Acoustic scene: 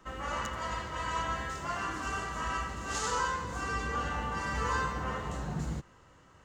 subway station